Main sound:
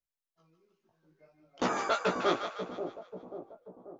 cough